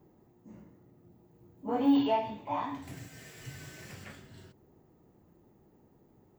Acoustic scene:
elevator